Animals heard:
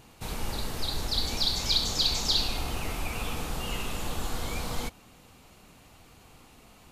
American Robin, Black-and-white Warbler, Ovenbird, Red-eyed Vireo, Tufted Titmouse